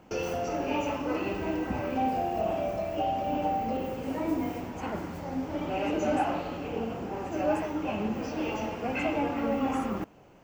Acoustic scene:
subway station